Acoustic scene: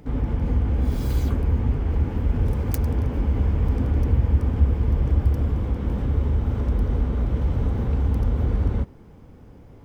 car